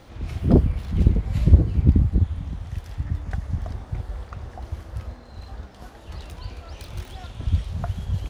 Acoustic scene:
park